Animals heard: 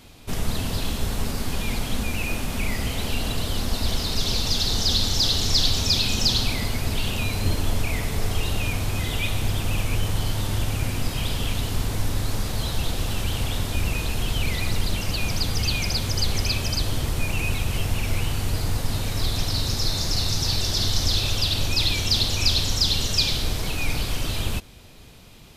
American Robin, Eastern Wood pewee, Ovenbird, Red-eyed Vireo